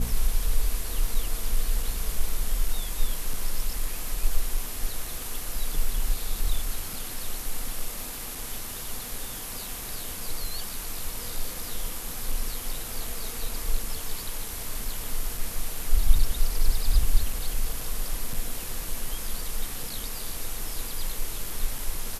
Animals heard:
Eurasian Skylark